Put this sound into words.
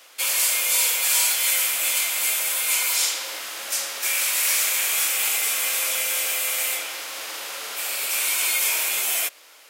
metro under construction
recorded at sant antoni metro station in barcelona with an edirol at 16 bits.